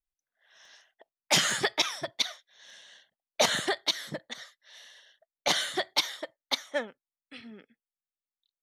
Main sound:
cough